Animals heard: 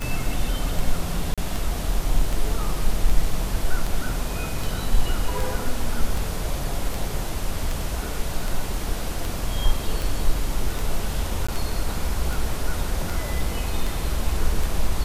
American Crow, Hermit Thrush